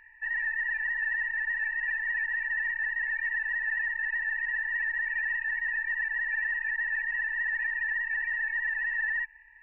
SonicDeathRay 1.8KHz
Warning: this sound is itself a weapon -- listening to it can cause death, or at least severe annoyance.
A seamless loop of a continuous beam sound along the lines of how it was imagined for old sci-fi movies, meaning multiple cross-modulated oscillators. This one has a peak of frequencies in the 1800 Hz range, extending up between 2KHz and 3KHz, so it really gets inside your head and makes it explode. This was created in an Analog Box circuit, which makes it very easy to tweak all the parameters, then turned into a loop with just a bit of editing in Cool Edit Pro.
abox, B-movie, dangerous, death-ray, laser, ray-gun, sci-fi, synthetic, vintage